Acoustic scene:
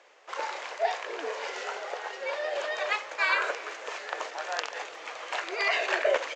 park